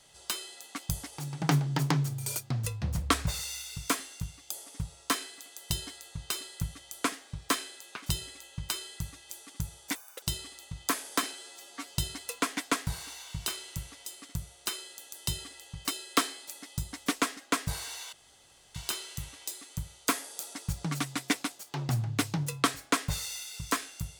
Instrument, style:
drum kit, funk